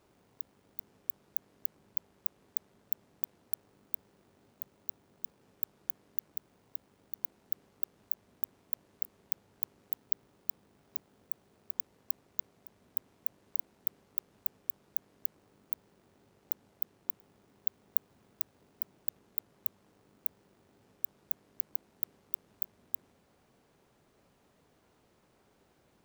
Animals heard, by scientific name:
Cyrtaspis scutata